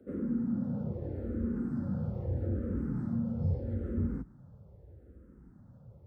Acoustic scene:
subway